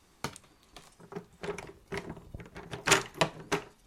Rummaging through objects
clatter, objects, random, rumble, rummage